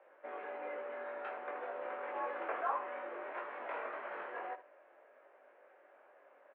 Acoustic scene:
bus